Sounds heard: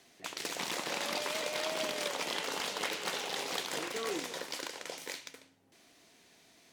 applause, crowd, cheering, human group actions